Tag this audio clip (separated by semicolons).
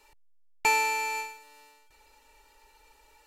alarm; alert; beep; bleep; buzz; computer; digital; effect; electronic; future; gui; sci-fi; sound-design; synth